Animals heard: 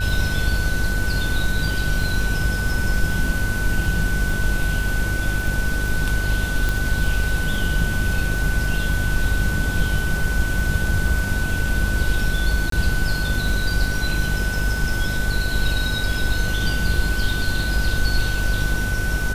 Red-eyed Vireo, Winter Wren